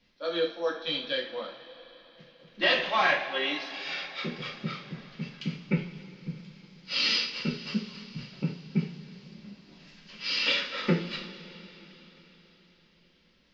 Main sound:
crying